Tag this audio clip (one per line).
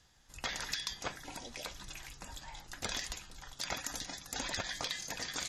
corn
pop
pop-corn
popcorn
popping